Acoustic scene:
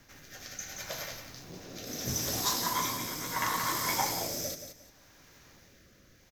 restroom